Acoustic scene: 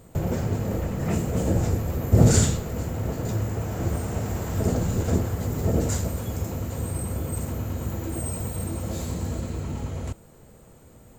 bus